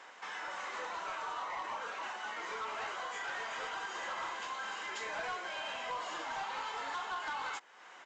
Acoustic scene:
restaurant